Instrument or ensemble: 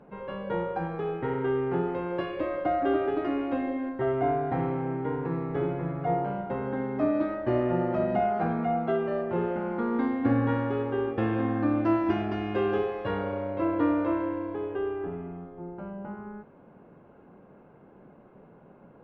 solo piano